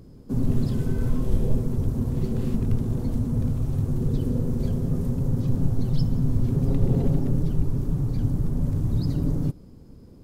Ambient sound of nature in alley near the village.